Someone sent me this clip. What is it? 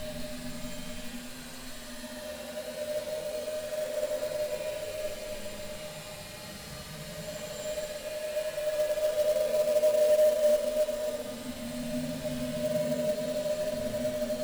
Recorded when using dust collector